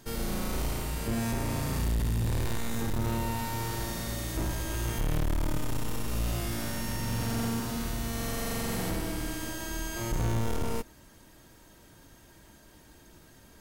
extreme noise fltr1
WATCH OUT FOR YOUR SPEAKERS (and ears).A resulting sample of a very simple patch with just some noise~, saw~, comb~-filters and of course feedbackloops in a study of noise-filtering.